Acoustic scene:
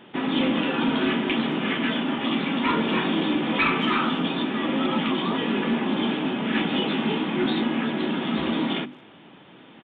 park